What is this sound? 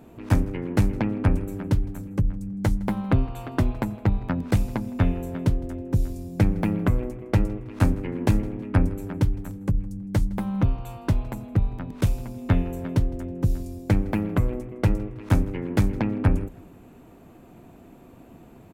sneaky guitar (loop)
guitar, sneaky, fl-studio